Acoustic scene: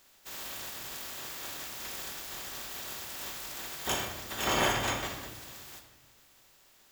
kitchen